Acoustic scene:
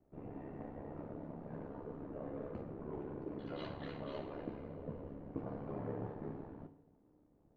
subway station